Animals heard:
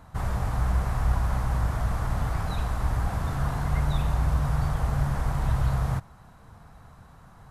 Gray Catbird